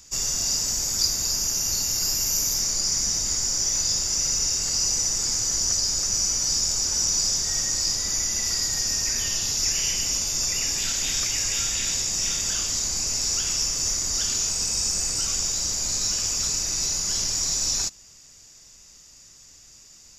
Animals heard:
Black-faced Antthrush, Buff-breasted Wren, unidentified bird